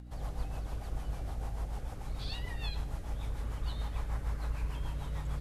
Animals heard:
Gray Catbird